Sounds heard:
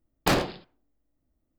explosion